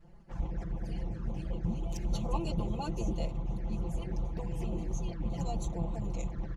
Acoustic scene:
car